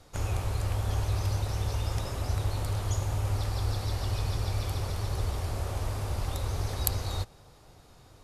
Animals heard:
American Goldfinch, Downy Woodpecker, Song Sparrow, Swamp Sparrow